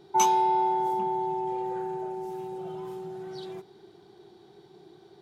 its the ringing of bell.. a temple bell
at pashupatinaath oldage home. kathmandu nepal